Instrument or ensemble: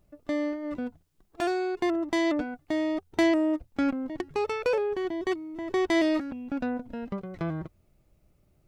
acoustic guitar